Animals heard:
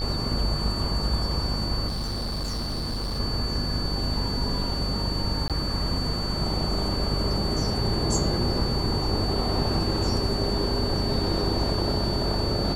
Rufous-capped Warbler